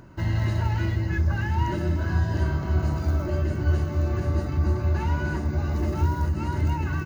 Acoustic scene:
car